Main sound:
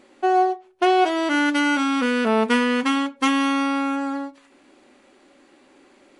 saxophone